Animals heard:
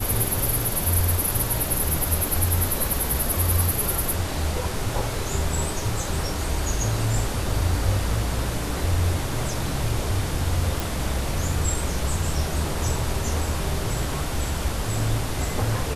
Chestnut-capped Brushfinch